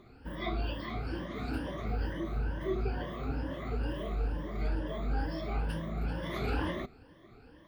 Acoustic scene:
bus